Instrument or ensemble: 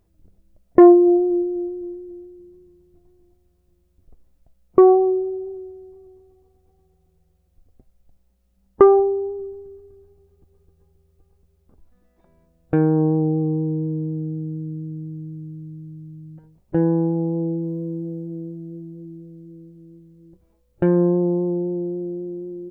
electric guitar